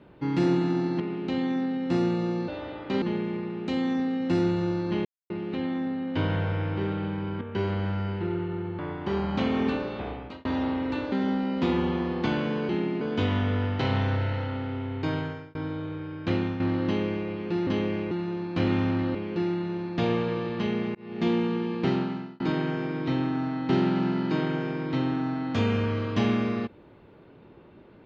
Classical Piano Loop
Tried to made a brief loop that sounded like classical or something, 97 bpm